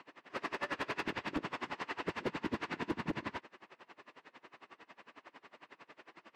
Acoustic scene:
street